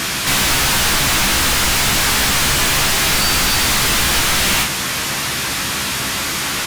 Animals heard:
Black-throated Green Warbler